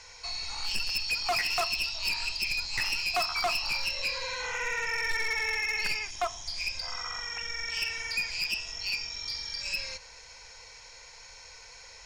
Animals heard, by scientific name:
Dendropsophus minutus, Dendropsophus nanus, Elachistocleis matogrosso, Phyllomedusa sauvagii, Physalaemus albonotatus, Physalaemus nattereri, Pithecopus azureus, Scinax fuscovarius